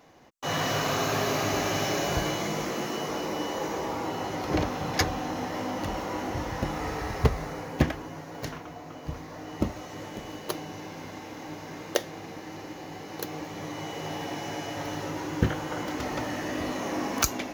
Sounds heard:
door open close, footsteps, light switch, vacuum cleaner